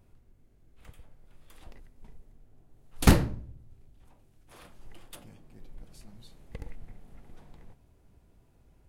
Door Slams and Opens2
A selection of door opens and slams. Standard office panel door. Room noise removed with RX7
Stereo, recorded on a Zoom
close, slamming, opening, closing, door, open, slam